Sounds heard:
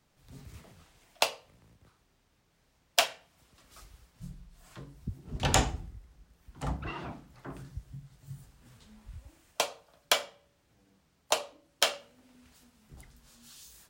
door open close, light switch